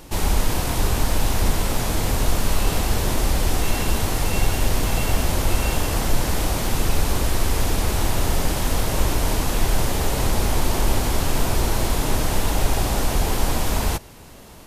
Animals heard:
Red-breasted Nuthatch